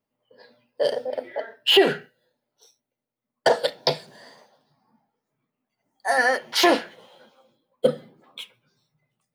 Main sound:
sneeze